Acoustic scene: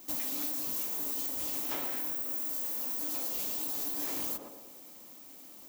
restroom